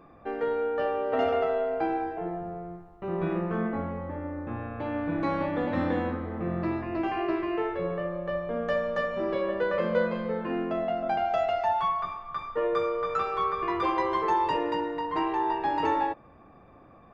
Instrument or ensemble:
solo piano